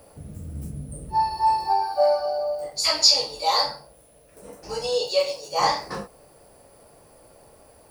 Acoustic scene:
elevator